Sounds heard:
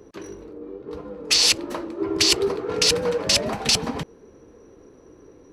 tools